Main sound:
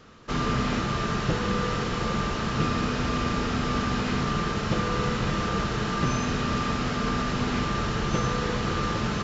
slide rail